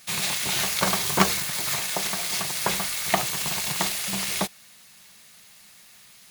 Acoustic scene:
kitchen